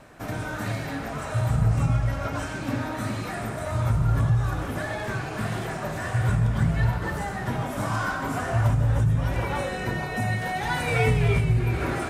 Protest-Recording-5
Protests on the streets of Kerala, India in January 2019
chant, crowd, demonstration, march, parade, political, streets